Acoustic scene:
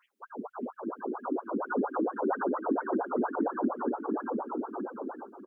park